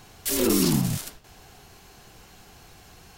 Connum's Electric_sparks and wildweasel's DSGETPOW join forces! :D
electric, power-loss, deactivate, robot, shutdown, power-down, crackle